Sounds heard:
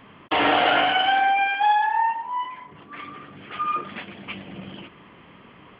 squeak